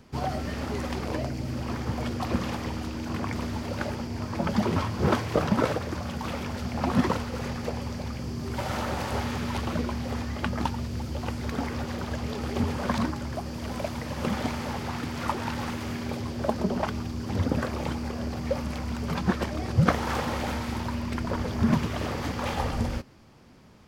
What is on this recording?
120801 Brela AT Promenade 1 F 4824
The seaside promenade in Brela, in the morning, the surf is lapping gently against the rocks, tourists walk by talking (mostly some slavic languages) A motorboat can be heard out on the sea.
These recordings were done during my recent vacation in Brela, Croatia, with a Zoom H2 set at 90° diffusion.
They are also available as surround recordings (4ch) with the rear channels set to 120° diffusion. Just send me a message if you want them, they're just as free as the stereo ones.
nature, sea, mediterranian, crickets, morning, Brela, field-recording, maritime, water, atmo, Hrvatska, Croatia